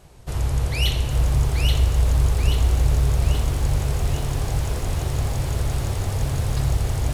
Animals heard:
Great Crested Flycatcher